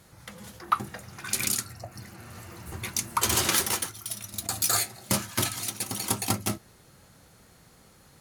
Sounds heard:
cutlery dishes, running water